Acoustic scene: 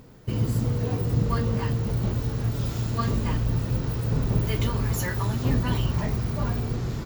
subway